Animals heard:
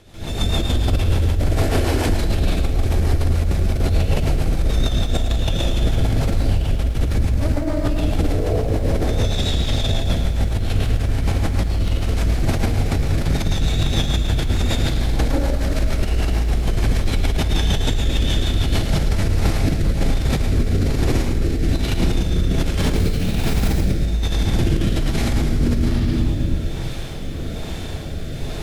Blue Jay, Red-eyed Vireo